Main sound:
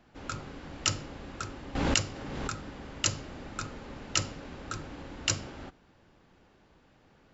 valve